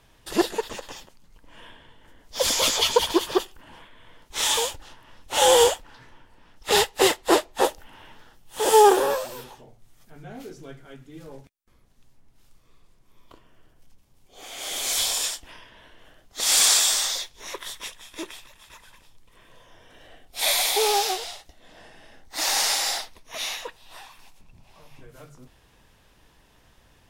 Young Nose Blowing
blowing my nose, with deep emotion and feeling of the tissue.
blowing, nose, sniffing